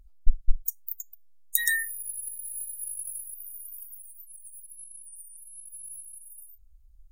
Fluorescent lamps switched on in a medium sized room. Nice clicks and very high pitched squeak as they're coming to life.
switched-on, fluorescent-lamp, light, switch, high-pitched